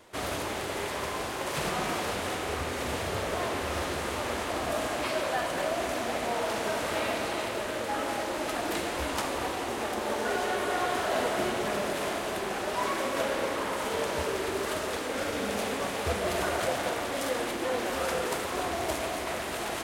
Swimming pool , indoor, close
Strasbourg old municipal baths in the main swimming pool.
Close
1 boom schoeps Mk 41
2 and 3 Stereo Schoeps ortf